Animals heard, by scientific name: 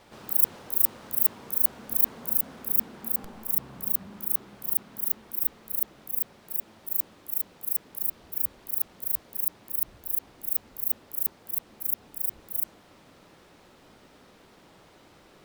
Platycleis albopunctata